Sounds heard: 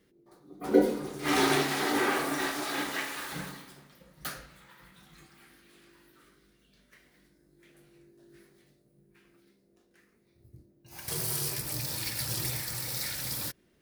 footsteps, light switch, running water, toilet flushing